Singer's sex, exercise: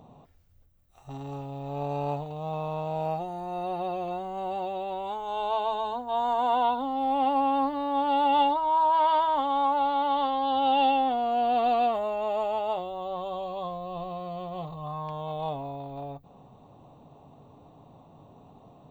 male, scales